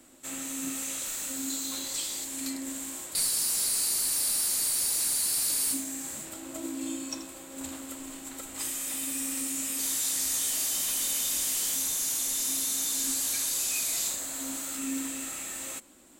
Factory sounds
machinery, mechanical, factory, industrial, hydraulics, machine, metal, field-recording, pneumatics